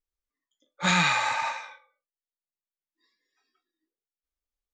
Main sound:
sigh